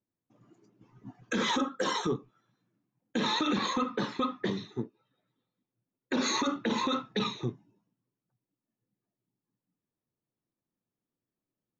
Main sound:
cough